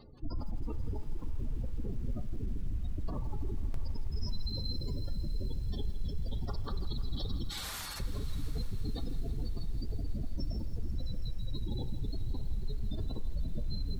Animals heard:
Black-throated Green Warbler, Ovenbird, Winter Wren